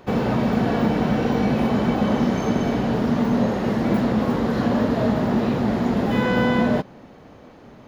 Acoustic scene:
subway station